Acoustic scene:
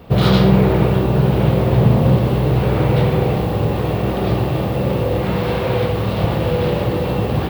elevator